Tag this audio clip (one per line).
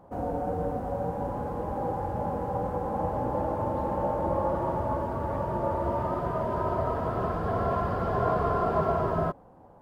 weather
field-recording
whistle
wind
interior